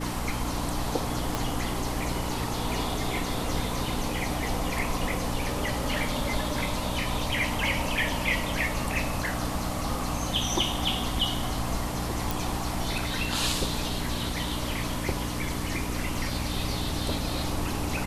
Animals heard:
Yellow-whiskered Greenbul